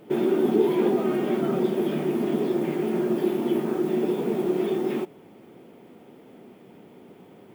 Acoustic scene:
park